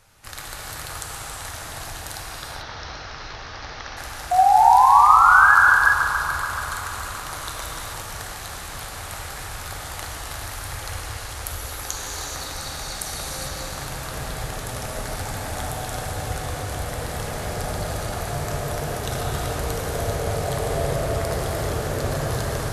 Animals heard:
Ovenbird